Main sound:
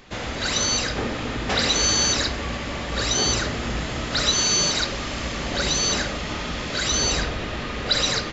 slide rail